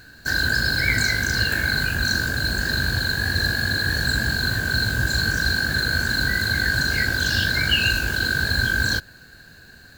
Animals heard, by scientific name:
Gryllotalpa gryllotalpa